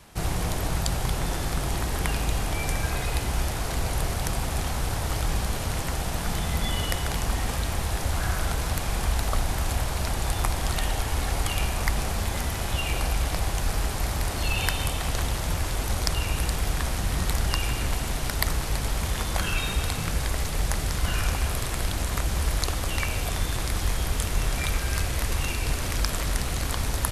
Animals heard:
Baltimore Oriole, Wood Thrush